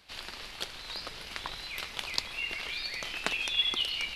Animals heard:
Red-billed Leiothrix